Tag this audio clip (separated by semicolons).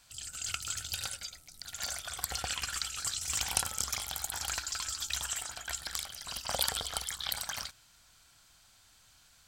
AKGC1000s; bowl; sound-experiment